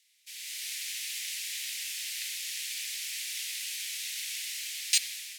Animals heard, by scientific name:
Odontura aspericauda